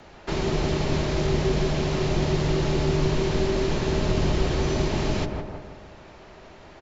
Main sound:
fan